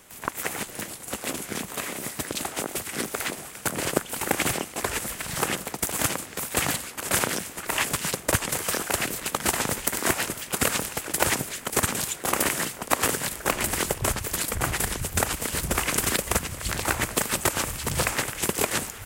Snowshoeing on hard packed snow.
Two people snowshoeing on hard packed snow, one wearing neoprene snow pants.
File sounds much less compressed when downloaded.
Some intermediate wind sound and distant voices.
Recorded on an Olympus LS7 portable digital recorder.
snowshoes, footsteps, snowshoeing, marching, two-people, hard-pack, soldiers, mountain, field-recording, LS7, couple, hard-packed, walking, winter, snow